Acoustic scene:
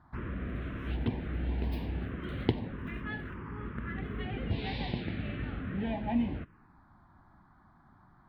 park